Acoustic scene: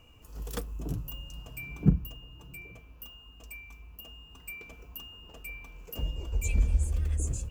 car